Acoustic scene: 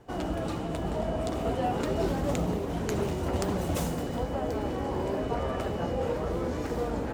crowded indoor